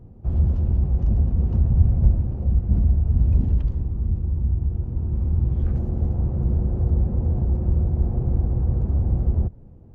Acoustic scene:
car